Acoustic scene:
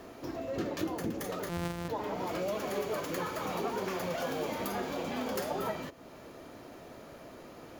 cafe